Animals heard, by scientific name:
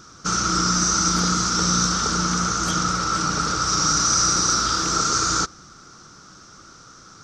Magicicada septendecula